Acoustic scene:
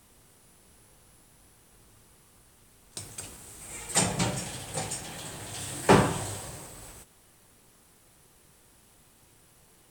elevator